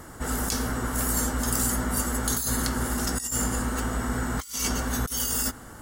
opening the dishwasher and rattling some dishes for sounds for my stop-motion.